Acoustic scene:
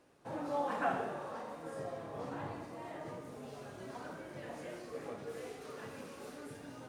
crowded indoor